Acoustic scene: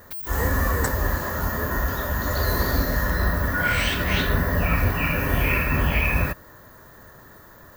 park